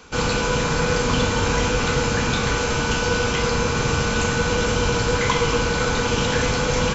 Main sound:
pump